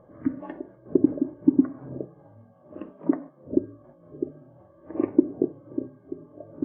boiling pudding
boiling budyń sound (pudding?)